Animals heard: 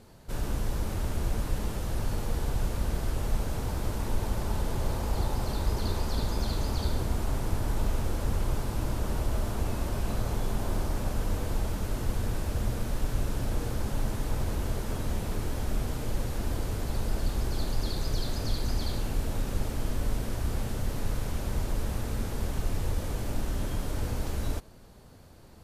Ovenbird